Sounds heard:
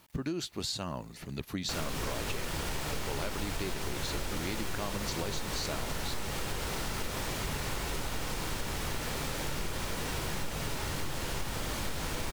human voice